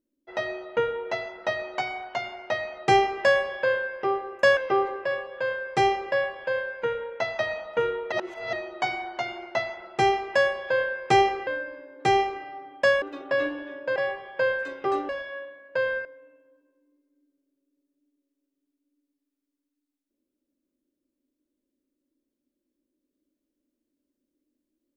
Haunting piano melody
Came up with this piano melody in GarageBand for something called Victors Crypt. It's a lot of effects on it and some strings in the background to make it scary. Might be suited for haunting, scary, evil, horror-stuff ;).
Eerie, Spooky, Creepy, Melody, Murder, processed, Wicked, Thriller, Haunting, Atmosphere, Haunted, Ghost, Ambient, Killer, Dark, Evil, Monster, Piano, Scary, Halloween, cinematic, Horror, sci-fi